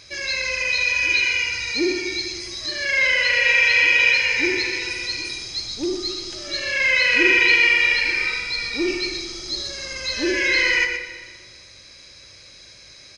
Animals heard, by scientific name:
Dendropsophus nanus, Leptodactylus fuscus, Leptodactylus labyrinthicus, Physalaemus albonotatus